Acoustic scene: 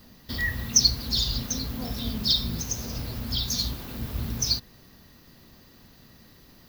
park